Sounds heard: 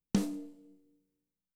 snare drum, drum, percussion, musical instrument, music